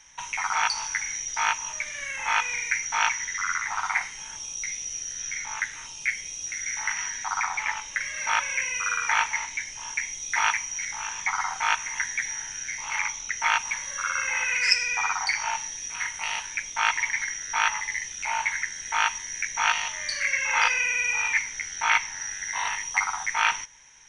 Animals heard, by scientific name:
Dendropsophus minutus, Dendropsophus nanus, Phyllomedusa sauvagii, Physalaemus albonotatus, Pithecopus azureus, Scinax fuscovarius